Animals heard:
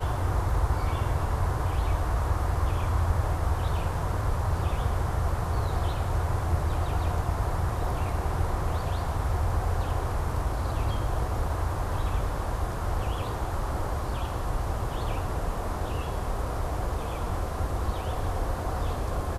Red-eyed Vireo